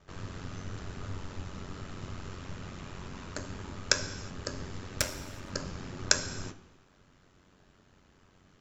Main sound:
valve